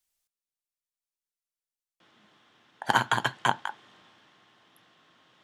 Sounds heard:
laughter, human voice